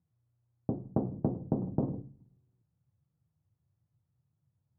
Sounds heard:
knock, door, domestic sounds and home sounds